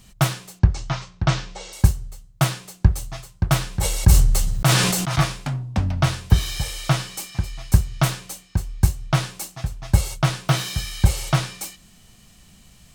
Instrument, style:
drum kit, jazz